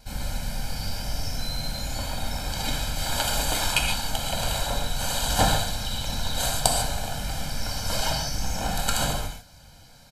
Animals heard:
Black-throated Green Warbler, Northern Parula, Ovenbird, Winter Wren